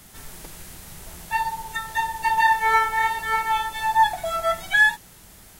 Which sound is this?
Raw recording of violin doodling recorded with the built in crappy microphones on an HP laptop with my ancient cool edit 96.
violin, improvization, noisy